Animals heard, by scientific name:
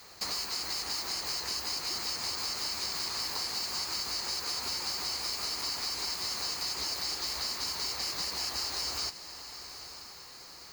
Cicada orni